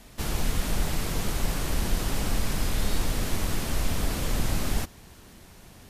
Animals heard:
Hermit Thrush